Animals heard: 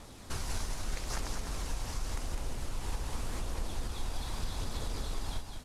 Ovenbird